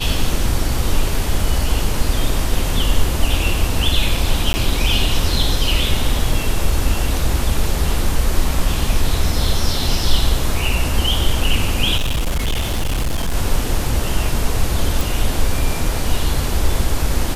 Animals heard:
Hermit Thrush, Ovenbird, Red-eyed Vireo, Scarlet Tanager